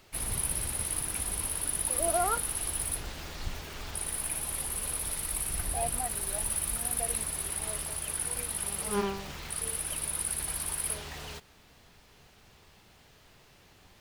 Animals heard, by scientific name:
Tettigonia viridissima